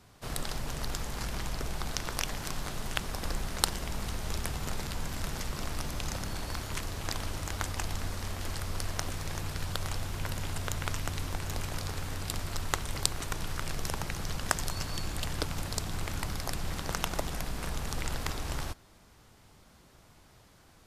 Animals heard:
Black-throated Green Warbler